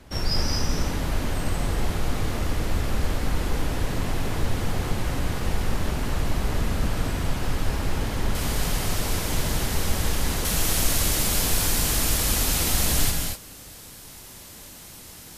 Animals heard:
Black-throated Green Warbler